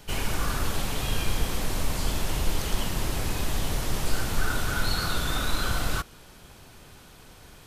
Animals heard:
American Crow, American Robin, Eastern Wood pewee